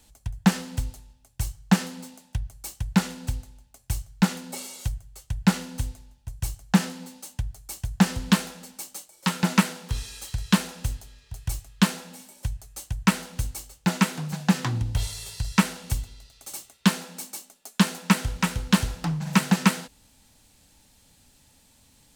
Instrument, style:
drum kit, rock